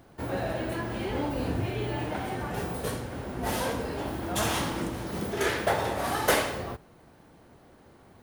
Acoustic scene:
cafe